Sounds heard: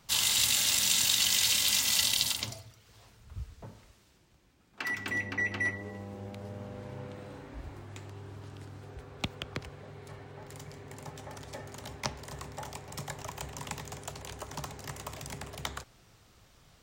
footsteps, keyboard typing, microwave, running water